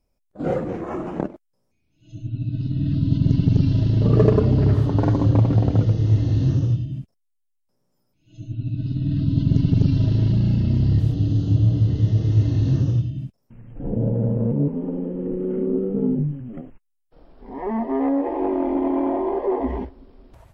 T-Rex Calls
T-rex growling, huffing, bellowing, and roaring.
I had to cover myself in Spinosaurus pee to get this. :b
animal, animals, dino, dinosaur, dinosaurs, growl, growling, prehistoric, rex, roar, roaring, T-rex, tyrannosaur, tyrannosaurus